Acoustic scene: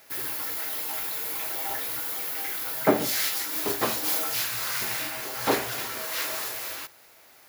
restroom